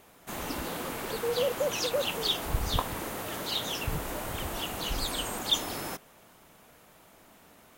Chickens in Tarkastad
Classic Chicken crow in the small town of Tarkastad, Eastern Cape, South Africa.
Some other birds chirping inbetween!